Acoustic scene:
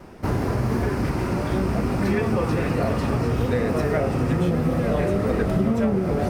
subway